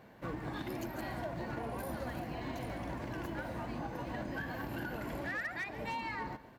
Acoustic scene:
park